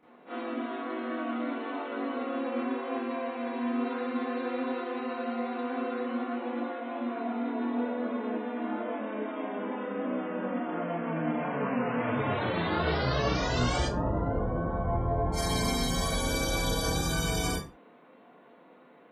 thx test 1
I first had a look at the original THX sound and tried to reproduce what I saw. The final chorus sounds bad because it's hand-drawn, so the right notes aren't hit plus the lines aren't straight so the pitches keep moving around a bit.
doodle, hand-drawn